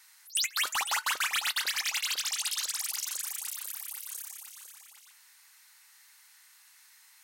SemiQ effects 16
abstract, future, fx, sci-fi, sfx, sound